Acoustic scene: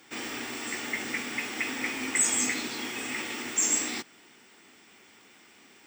park